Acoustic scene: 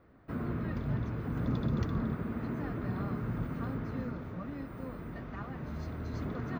car